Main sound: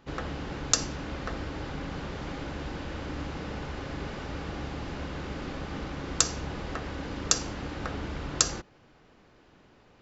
valve